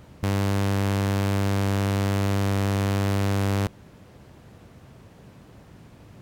Roland JP-8080 Initialized Synth wave
Just a basic single wave form sample from a real Roland JP-8080 Saw wave in the key of G.
The Sample is tuned to the key of G, You will have to make sure that the sample is set to the key of C or Transpose up 5 Semitones. I correct this in the new template update; so that all chords and Arps are in sync w/ the correct key.
Filter, JP-8080, Synth, saw, Electronic, multisaw, LFO, sawwave, hypersaw, Digital, Roland, supersaw, Init, logicprohacks, Analog, Syntesis